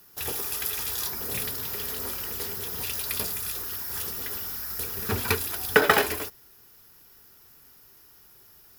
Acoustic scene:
kitchen